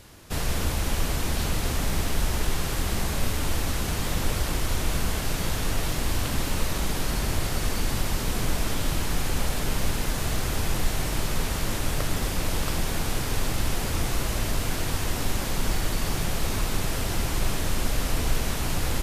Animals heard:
Black-throated Green Warbler